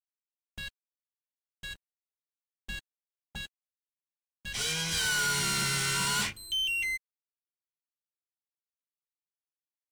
I recorded this safe in my hotel room in Italy using an ipod touch 3G with blue mikey 2 and FiRe 2 recording app.